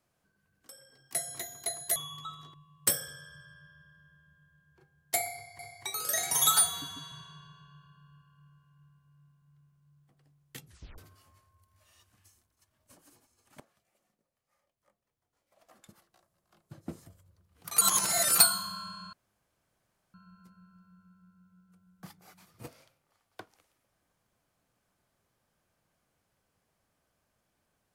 Half-assed multisampling of highly damaged toy piano in my grandmother's attic. One strike of each key, then some random hits and glissandos. Recorded with a Sony PCM-D50
broken, glissando, instrument, notes, out-of-tune, piano, toy